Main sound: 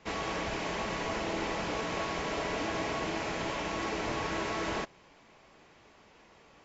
fan